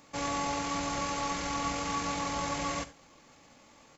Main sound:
fan